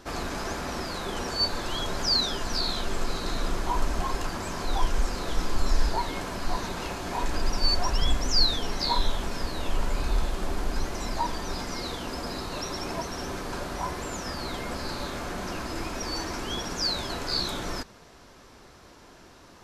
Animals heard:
Rufous-collared Sparrow